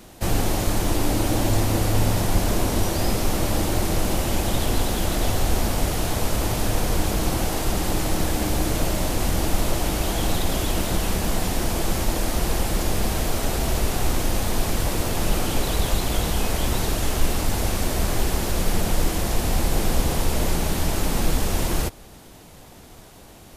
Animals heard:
Black-throated Green Warbler, Purple Finch